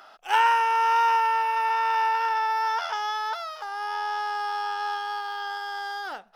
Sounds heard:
screaming, human voice